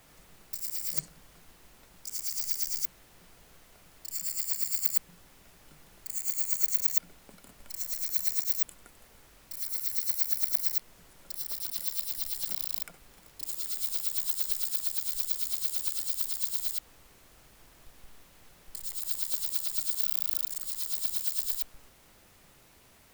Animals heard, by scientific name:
Parnassiana coracis